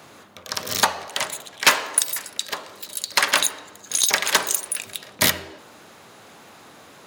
unlock door mono
unlock a door with a key
door, key, unlock